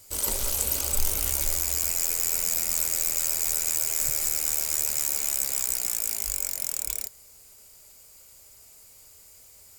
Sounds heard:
bicycle, vehicle